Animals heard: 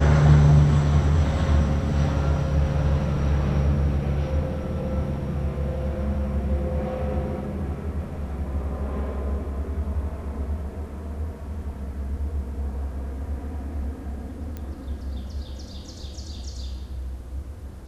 Ovenbird